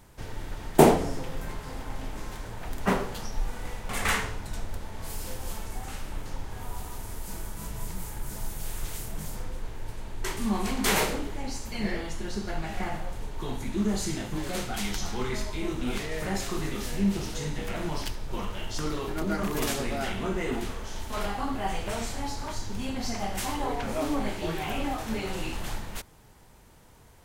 ambiance inside a supermarket, Spanish PA system / ambiente dentro de un supermercado, megafonía en español
field-recording, city, shopping, pa-system, tannoy, ambiance